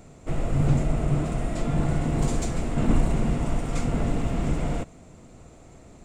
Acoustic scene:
subway